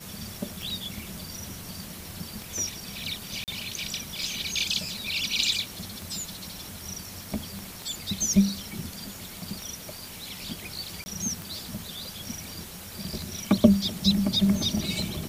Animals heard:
Superb Starling, White-browed Sparrow-Weaver